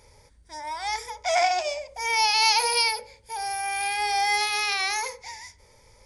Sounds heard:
crying and sobbing, human voice